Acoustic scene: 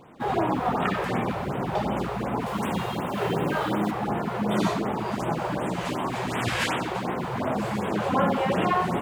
cafe